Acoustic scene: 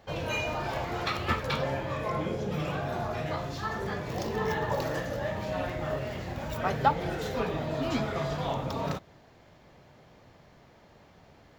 restaurant